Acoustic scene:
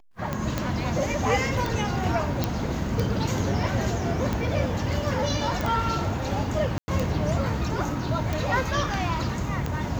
park